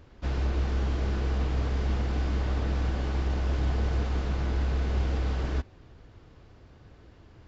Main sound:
fan